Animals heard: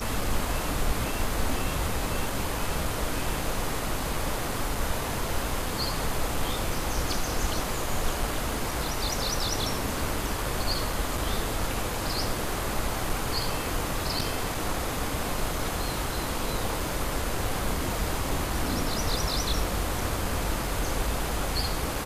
Dusky Flycatcher, MacGillivray's Warbler, Mountain Chickadee, Red-breasted Nuthatch, Wilson's Warbler